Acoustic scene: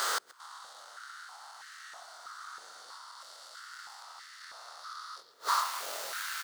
restroom